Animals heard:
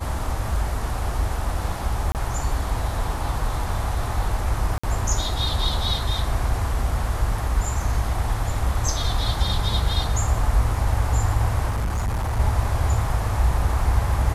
Black-capped Chickadee